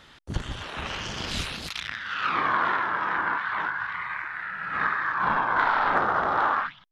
recording of shaving foam1. A sound that can let multiple associations arise when listening.